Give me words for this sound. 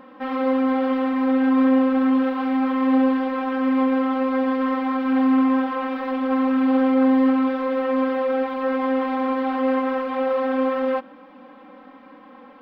Yet another sound synthesized for use in the first collab dare.
My parter wanted to use some strings sounds and shared a sample with me as an example. There were other sounds to play at the same time so I designed these thin strings in Reason's Maelstrom synth (using a hign pass filter for the thin sound) so they would sit well in the mix without the need to EQ.